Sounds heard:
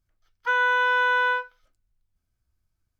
wind instrument and woodwind instrument, musical instrument, music